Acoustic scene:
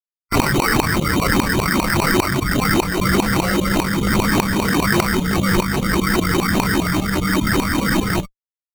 subway